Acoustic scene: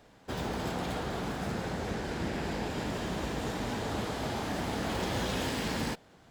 street